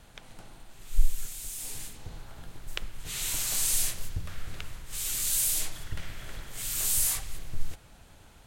13 Blackboard cleaning
Blackboard cleaning school
school, cleaning, blackboard